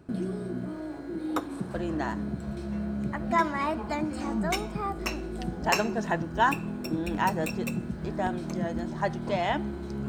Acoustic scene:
restaurant